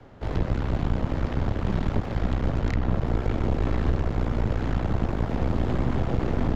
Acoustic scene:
street